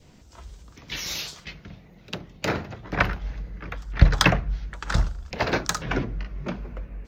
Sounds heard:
window open close